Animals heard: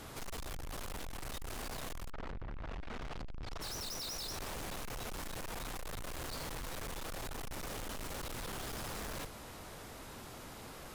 MacGillivray's Warbler